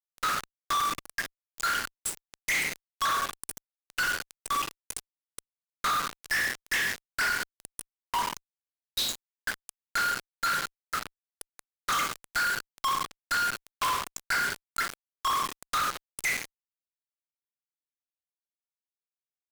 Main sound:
drip